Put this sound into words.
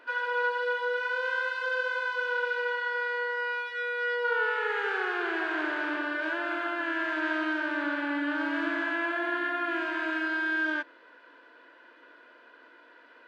A monotron solo (aka noodling) with reverb added.
No noise-reduction or EQ has been applied.